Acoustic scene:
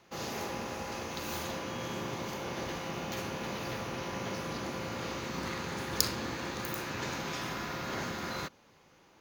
residential area